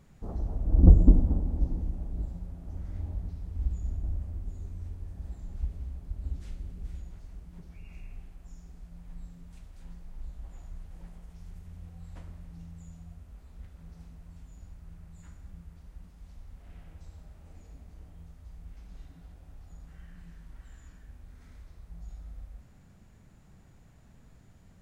A bit of a distant thunderstorm, recorded at the beginning of June, using a FEL preamp and Shure wl-183 microphones into an iriver ihp-120.
athmosphere, field-recording, thunder, thunderstorm